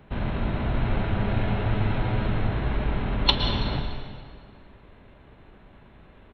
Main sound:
valve